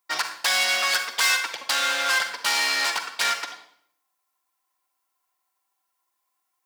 cl funky b1
Funky, rhythmic riff on stratocaster guitar. Recorded using Line6 Pod XT Live.
funky, funk, clean, guitar, rhythmic, riff